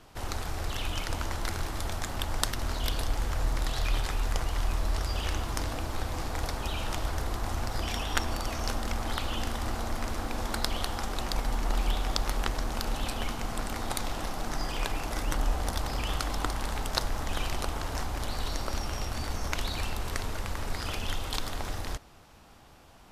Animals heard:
Black-throated Green Warbler, Red-eyed Vireo